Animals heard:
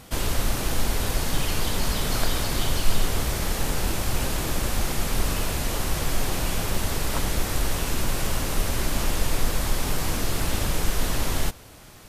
Ovenbird